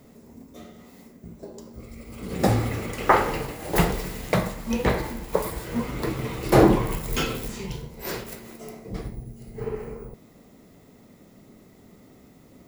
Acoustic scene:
elevator